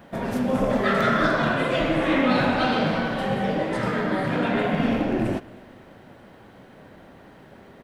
Greenwich Foot Tunnel 2
A recording made in Greenwich Foot Tunnel